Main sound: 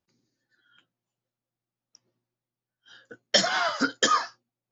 cough